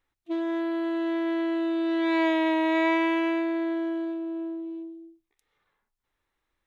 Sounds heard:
wind instrument and woodwind instrument, musical instrument, music